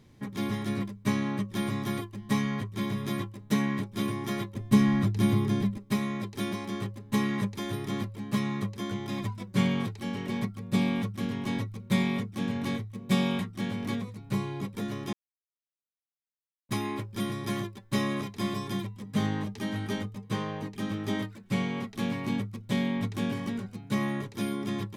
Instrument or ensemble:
acoustic guitar